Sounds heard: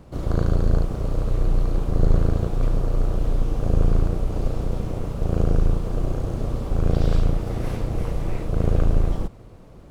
purr, cat, domestic animals and pets, animal